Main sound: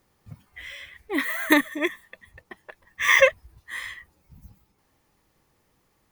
laughter